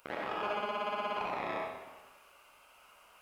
modular love 12
A noisy glitch-type sound made from a sample and hold circuit modulating at audio frequencies. Created with a Nord Modular synthesizer.
beep, click, digital, glitch, noise